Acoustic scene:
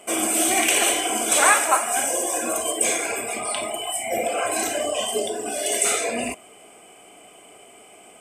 subway station